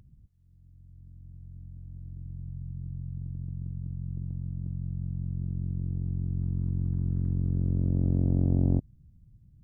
An effected trumpet
trumpet, fx